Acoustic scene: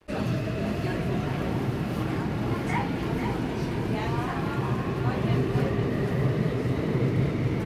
subway